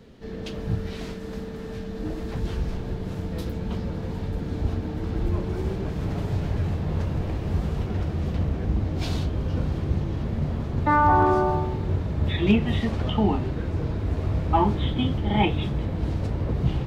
UBahn-Berlin Atmo mit Ansage Schlesisches Tor
Subway Berlin announcement "Schlesisches Tor"
Mono MKH416 SQN Fostex FR2
Subway, Tor, Schlesisches, Berlin, announcement